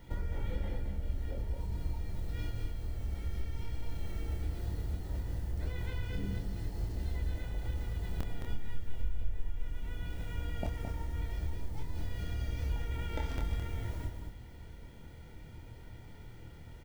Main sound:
mosquito